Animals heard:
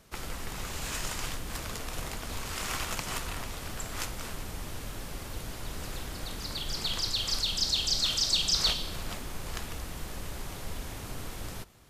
Ovenbird